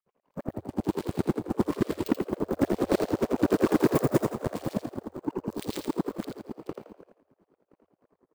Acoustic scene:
elevator